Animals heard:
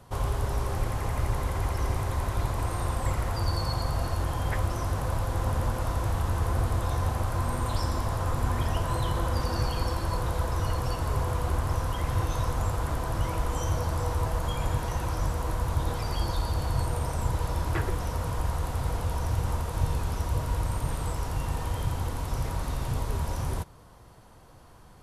Gray Catbird, Red-winged Blackbird